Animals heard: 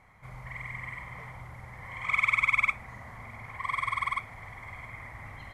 American Robin